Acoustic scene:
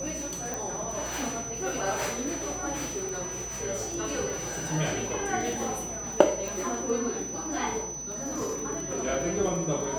cafe